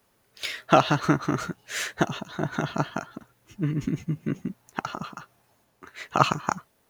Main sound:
laughter